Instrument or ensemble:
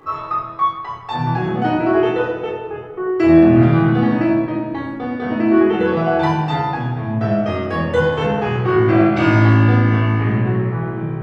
solo piano